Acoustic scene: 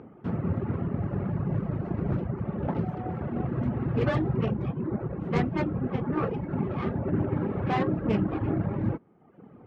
bus